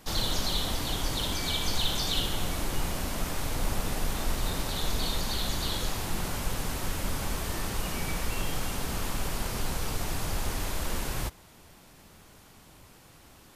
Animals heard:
Hermit Thrush, Ovenbird